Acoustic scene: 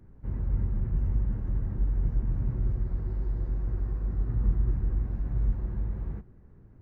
car